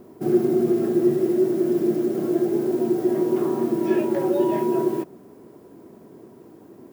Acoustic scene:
subway